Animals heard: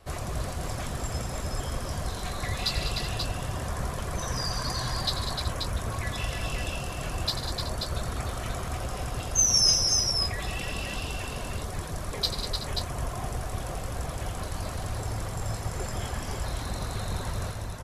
Red-winged Blackbird, Song Sparrow